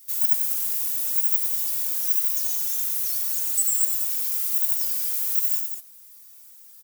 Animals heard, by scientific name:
Poecilimon chopardi